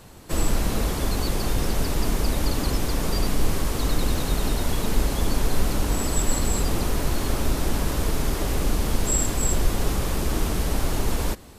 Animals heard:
Golden-crowned Kinglet, Winter Wren